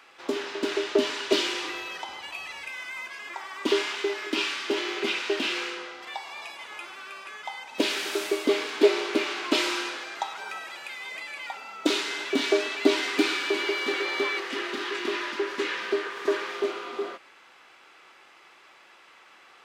Chinese Traditional Ritual 2
Stereo recording of some ritual music using chinese musical instruments. A traditional Chinese ritual had been performed in the public open area of a housing estate. one of the ritual "performers" blew some alcohol onto the fire in the centre and a big fire blast out. The crowd was amazed. Recorded on an iPod Touch 2nd generation using Retro Recorder with Alesis ProTrack
chinese, hong-kong, ritual, traditional